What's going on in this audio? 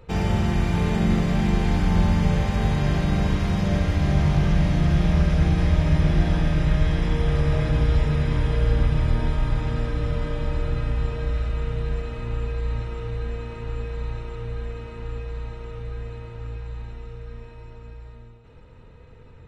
Made by processing real and synthetic sounds.
harmonics, descending, organ, atmospheric, synthetic-atmospheres, blurred